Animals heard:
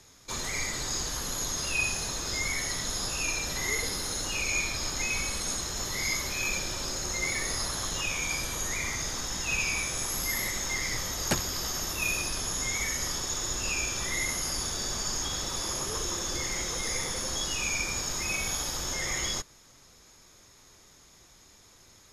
Amazonian Motmot, Hauxwell's Thrush